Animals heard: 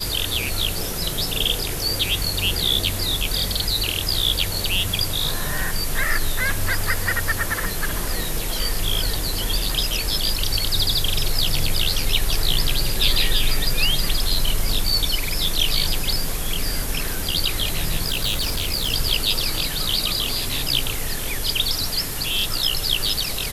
Erckel's Francolin, Eurasian Skylark